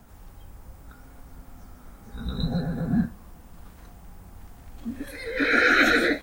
Stable Noises- Birds and Horses Neighing
Barn recording of several horses vocalizing, with birds in the background. Recorded with a TASCOM DR-5.
barn, birds, Horse, horses, neigh, nicker, snort, stable, whinny